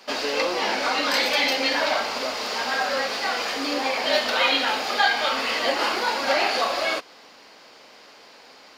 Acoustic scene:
restaurant